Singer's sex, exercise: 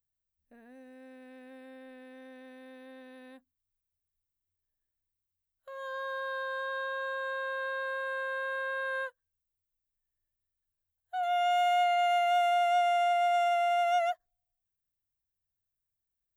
female, long tones